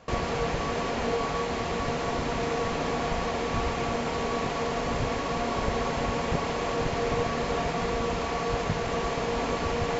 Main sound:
fan